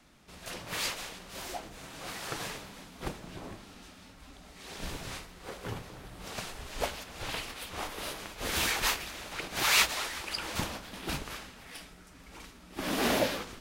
bed-making
home, sheets, tuck, making-bed, flutter